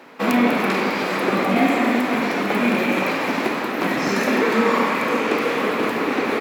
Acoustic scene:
subway station